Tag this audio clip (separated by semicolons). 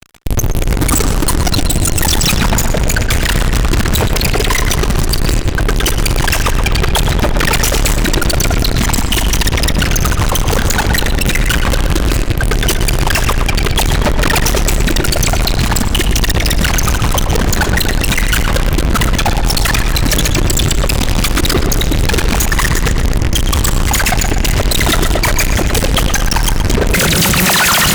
digital; synth; noise; percussive; modular; glitch